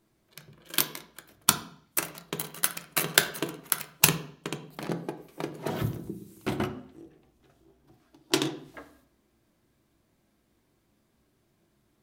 openning breif case 02-01
Opening and closing a brief case, Setting it down, and moving it.
a, case, opening, brief